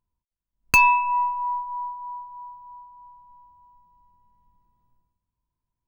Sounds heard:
dishes and pots and pans, chink and clink, domestic sounds and home sounds, glass